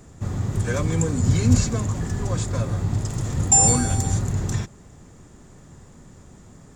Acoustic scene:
car